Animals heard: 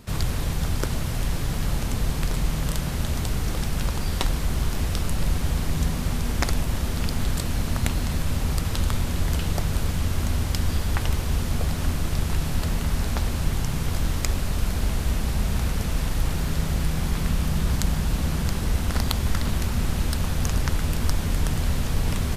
Black-throated Green Warbler, Hairy Woodpecker